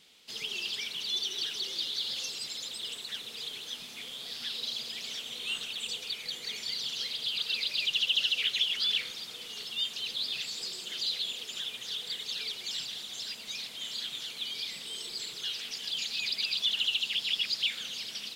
Mediterranean forest morning ambiance, lots of birds. Recorded near Bernabe country house (Cordoba, S Spain) using Primo EM172 capsules into FEL Microphone Amplifier BMA2, PCM-M10 recorder